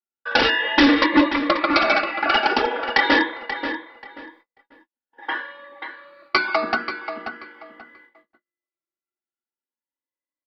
clattering metal objects